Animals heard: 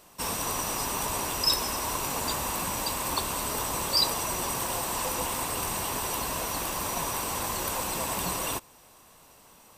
Cinnamon-chested Bee-eater